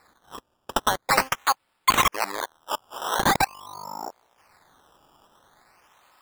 An old drum machine played through a Nord Modular and some pitch shifting effects and echos.
modular, drum, idm, digital, sound-design, 808, beat